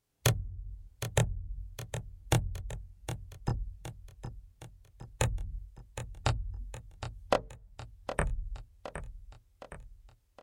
Bashing, Car Interior, Singles, A
Raw audio of bashing several times on the interior of a car. This version is with single bashes at regular intervals.
An example of how you might credit is by putting this in the description/credits: